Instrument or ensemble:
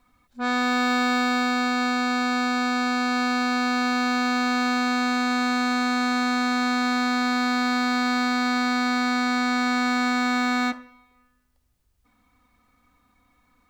accordion